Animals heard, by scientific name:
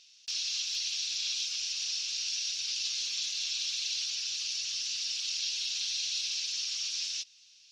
Henicopsaltria eydouxii